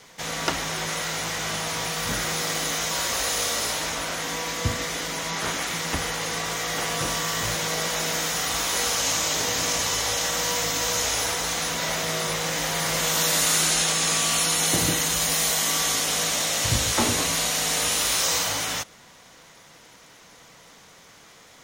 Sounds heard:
vacuum cleaner